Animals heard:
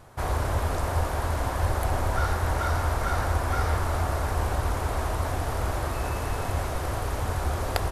American Crow